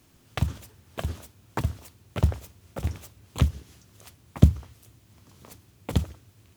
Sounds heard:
walk and footsteps